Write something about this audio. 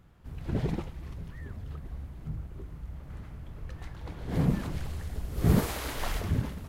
Field recording made in the Hudson River Park in NYC, with a Zoom H1. River is sloshing underneath the pier, creating a suction effect. Low drone of traffic and boats in the background.
waves, pier, water, sloshing